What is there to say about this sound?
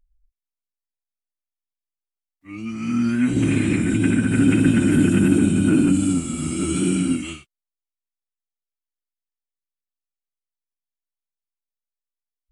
Scott Friedman as a zombie, through Symbolic Sound Kyma, from the movie "Dead Season." Syncs at 1.08.40.13.